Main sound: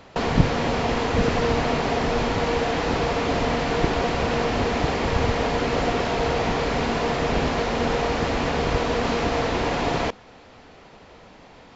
fan